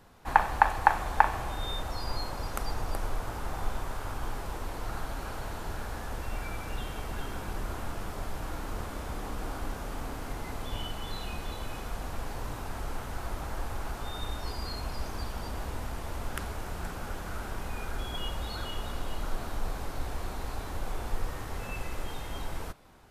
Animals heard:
American Crow, Hermit Thrush, Yellow-bellied Sapsucker